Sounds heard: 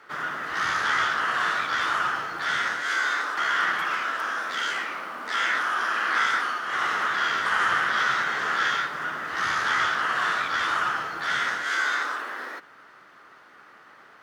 crow, bird, wild animals, animal